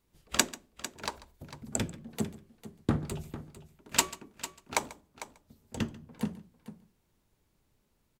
FX SaSc Door 19 Lock Berlin Flat Apartment Bathroom Opem Close 2 Versions
Door 19 Lock Berlin Flat Apartment Bathroom Opem Close 2 Versions